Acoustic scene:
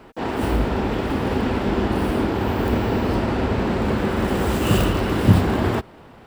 subway station